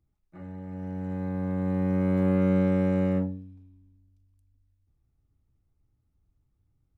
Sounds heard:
bowed string instrument, musical instrument, music